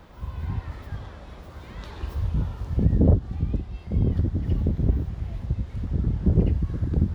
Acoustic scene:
residential area